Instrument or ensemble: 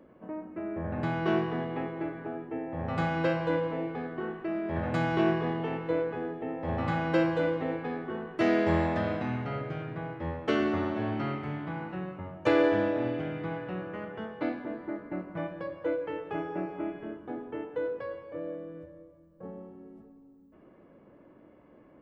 solo piano